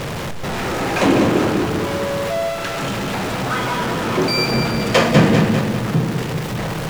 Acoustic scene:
elevator